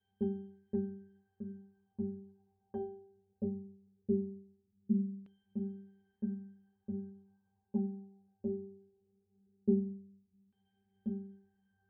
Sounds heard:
tap